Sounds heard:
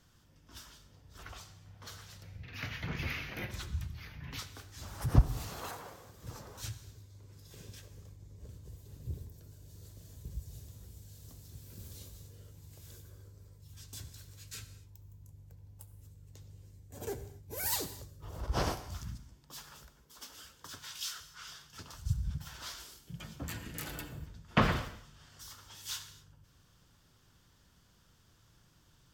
footsteps, wardrobe drawer open close